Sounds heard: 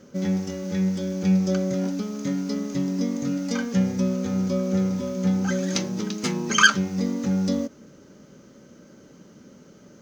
acoustic guitar, guitar, plucked string instrument, musical instrument, music